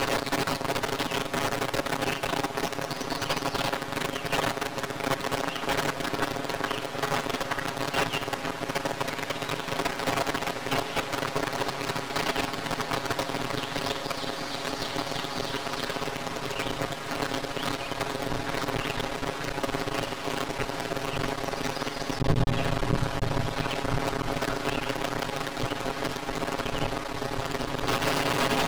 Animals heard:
Chestnut-sided Warbler, Ovenbird, Red-eyed Vireo